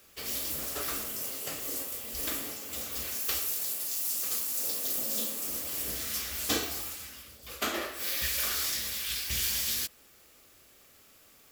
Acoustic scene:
restroom